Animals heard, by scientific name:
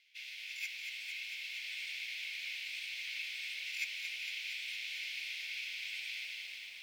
Tessellana orina